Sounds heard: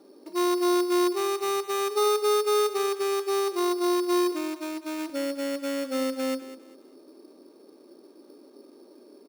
wind instrument and woodwind instrument, musical instrument, music